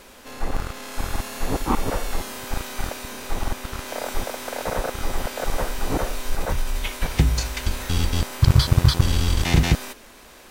Noise Max 3
Some lovely crunchy noise, made with Max